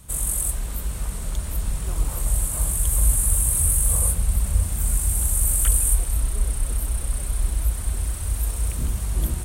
nature day sound 19.08.2018 17.27
I don't remember exactly where it was recorded, I think that somewhere in the country
ambiance, summer, nature, field-recording